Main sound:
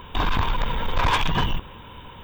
mosquito